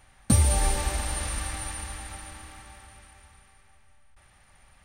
this is a new series made from sampling acoustic guitar and processing everything in renoise multiple resampling also layered with various nature sounds diy bells, kicks, and pads.
abstract, achievement, bright, button, digital, effect, electric, element, energy, future, futuristic, game, level, level-up, menu, notification, sci-fi, sfx, sound, sound-design, soundeffect, ui, up, user-interface